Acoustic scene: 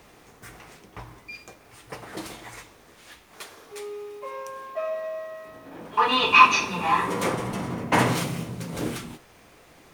elevator